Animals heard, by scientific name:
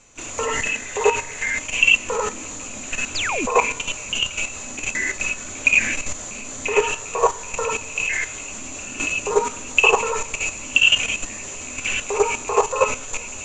Boana faber, Leptodactylus latrans, Sphaenorhynchus surdus